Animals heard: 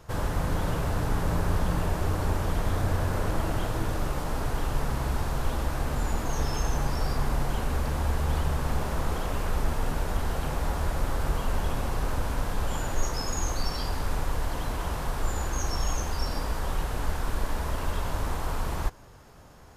Brown Creeper, Red-eyed Vireo